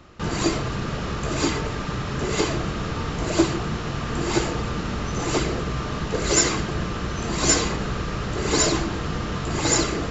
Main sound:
slide rail